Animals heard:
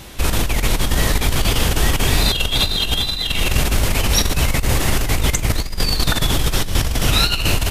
Blue Jay, Eastern Wood pewee, Hairy Woodpecker, Rose-breasted Grosbeak, Veery